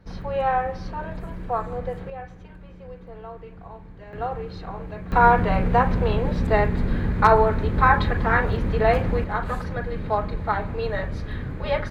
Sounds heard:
boat and water vehicle, vehicle